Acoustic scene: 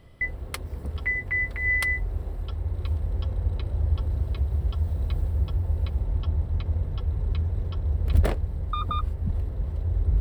car